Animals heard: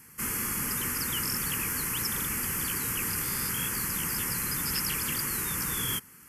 Eurasian Skylark